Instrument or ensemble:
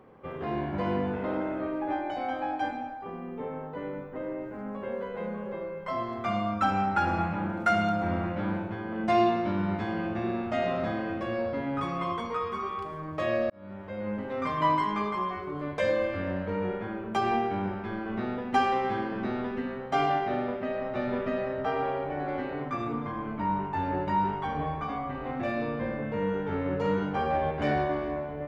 solo piano